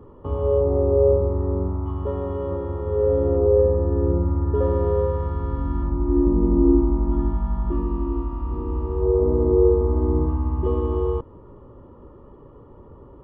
Some chords played on a weird synth patch I made with the Thor synthesizer. Kind of somber or something else.
glitch, digital, relaxing, synthesizer, weird, moody, ambient